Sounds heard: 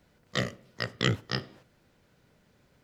livestock and farm animals and working animals, animal